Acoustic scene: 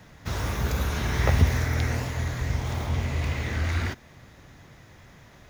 residential area